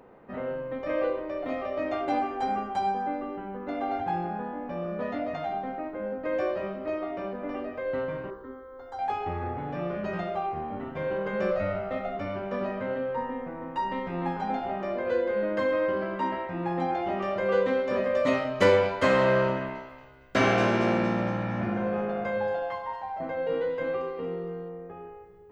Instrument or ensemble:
solo piano